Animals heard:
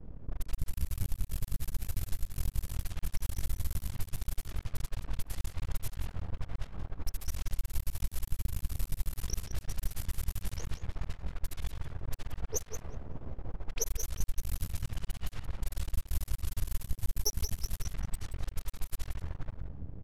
White-crowned Sparrow